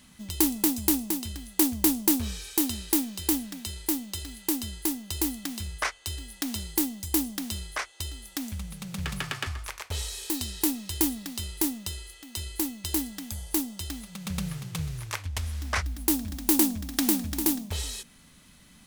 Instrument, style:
drum kit, afrocuban